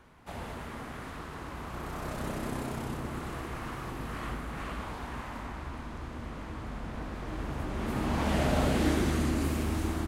0352 Intense traffic
Intense traffic in Seosomun-ro.
20120705